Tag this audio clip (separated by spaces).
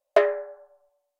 African Darabuka Djembe Doumbec drum dumbek Egyptian hand Middle-East percussion Silk-Road stereo Tombek